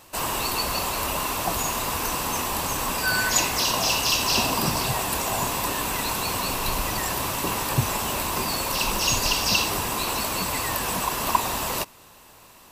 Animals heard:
Black-fronted Bushshrike, Cinnamon Bracken-Warbler